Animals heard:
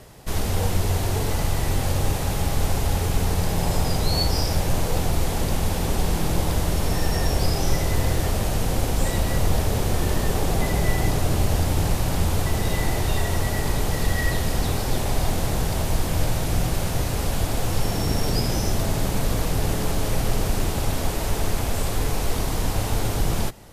Black-throated Green Warbler, Blue Jay, Ovenbird